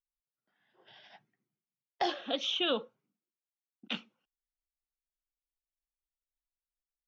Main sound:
sneeze